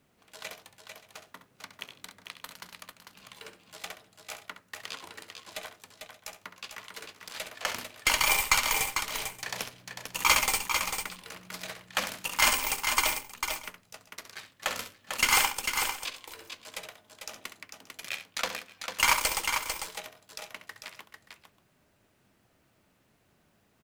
Peliautomaatti, Pajatso / Old slot machine, game, Bajazzo, playing sounds, wins, coins fall into a metal cup, coins tinkle
Peliä. Välillä voittoja, kolikot kilahtavat kaukaloon, rahan kilinää.
Paikka/Place: Suomi / Finland / Vihti
Aika/Date: 29.11.1977
Uhkapeli, Coin, Kolikot, Arcade-game, Gambling, Laite, Device, Machine, Raha-automaatti, Yleisradio, Automaatti, Peli, Suomi, Raha, Yle, Finland, Soundfx, Laitteet, Slot-machine, Game, Finnish-Broadcasting-Company, Tehosteet, Gamble, Field-Recording, Pelaaminen, Rahapeli, Money